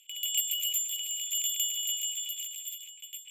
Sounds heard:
bell